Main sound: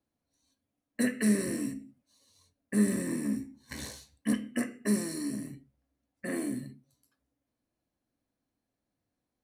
throat clearing